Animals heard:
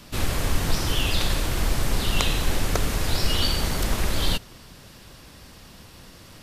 Red-eyed Vireo